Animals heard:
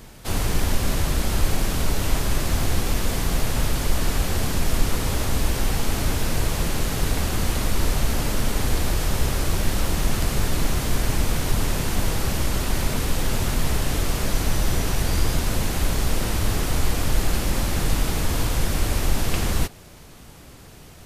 Black-throated Green Warbler